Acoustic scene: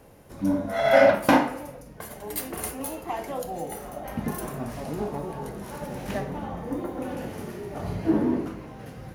restaurant